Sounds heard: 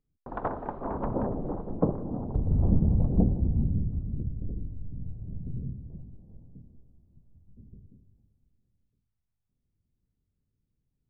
thunder, thunderstorm